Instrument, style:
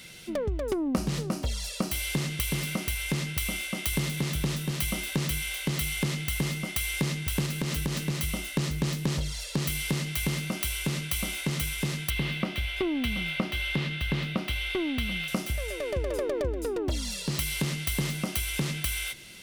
drum kit, afrocuban